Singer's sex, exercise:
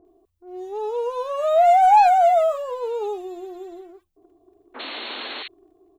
female, scales